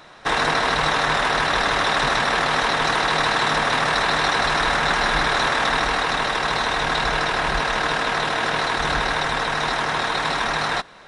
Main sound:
truck